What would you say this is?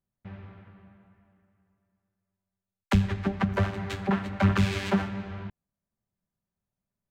Effect Drum
effects, drum, cool